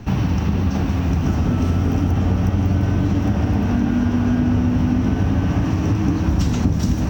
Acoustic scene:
bus